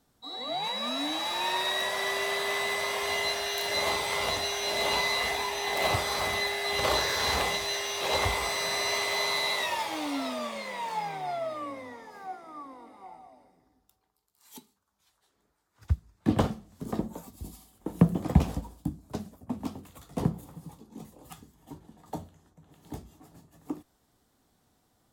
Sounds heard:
vacuum cleaner